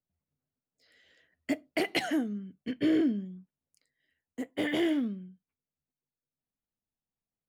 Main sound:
throat clearing